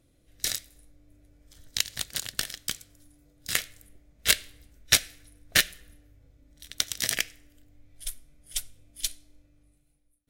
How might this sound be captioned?
pepper mill
kitchen, mill, pepper